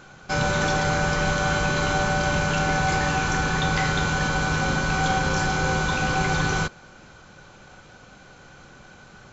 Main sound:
pump